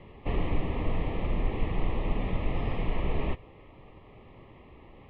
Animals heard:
Black-throated Green Warbler